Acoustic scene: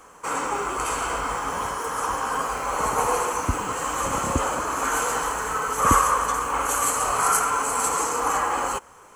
subway station